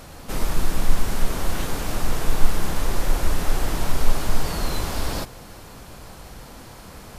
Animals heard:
Black-throated Blue Warbler